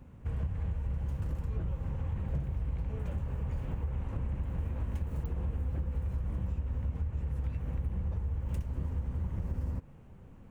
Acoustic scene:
bus